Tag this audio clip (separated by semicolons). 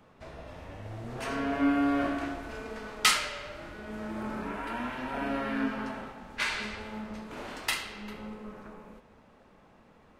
2020; Cows; Farm; Jylland; Metalic; Stable